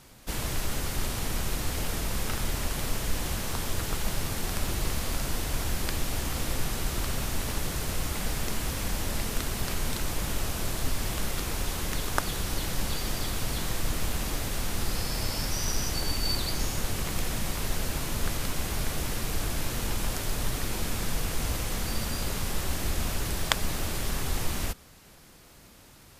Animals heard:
Black-throated Green Warbler, Ovenbird